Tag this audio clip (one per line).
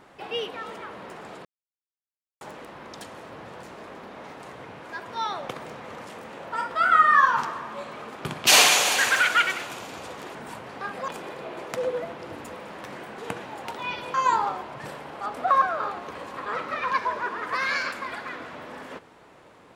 childs
playground